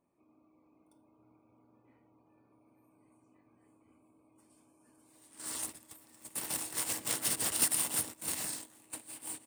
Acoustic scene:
kitchen